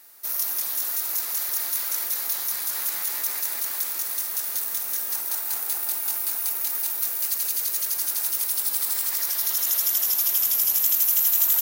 My recording of a sprinkler in my moms garden. If you use it in a song, post it here!
background, garden, watering, water, sprinkler, field-recording